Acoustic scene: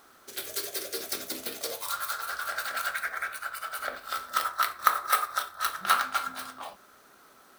restroom